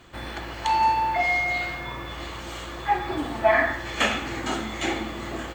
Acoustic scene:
elevator